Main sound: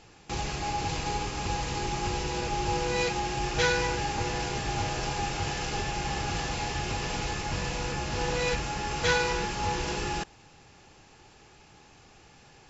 slide rail